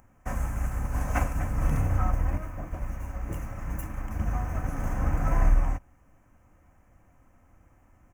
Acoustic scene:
bus